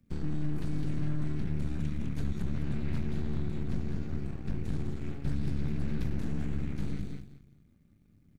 Guitar Music
Recorded, Music, Background, Guitar, Loop